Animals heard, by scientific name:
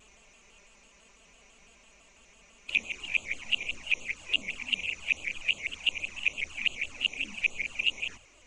Leptodactylus latrans